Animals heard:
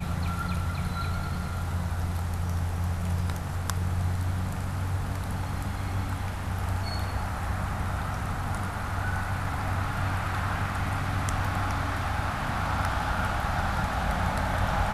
American Robin, Blue Jay, Canada Goose, Northern Cardinal